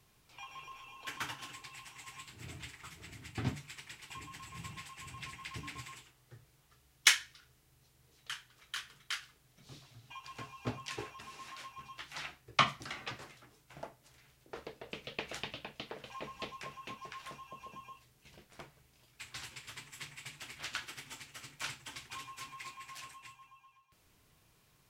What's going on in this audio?
55-Sonido Ambiente Oficina
Sonido ambiente oficina